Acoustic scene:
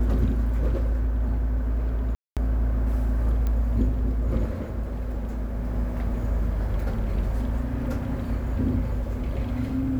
bus